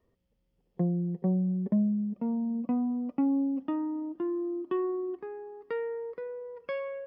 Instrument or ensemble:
electric guitar